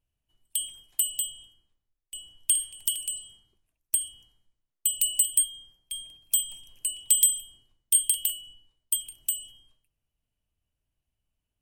small bell
bell, small, windchimes